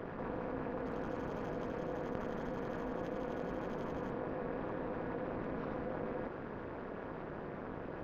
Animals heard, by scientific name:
Poecilimon ebneri